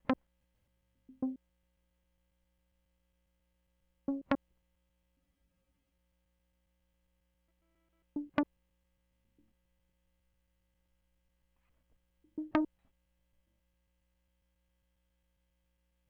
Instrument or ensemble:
electric guitar